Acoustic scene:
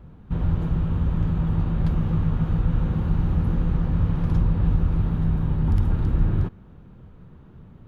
car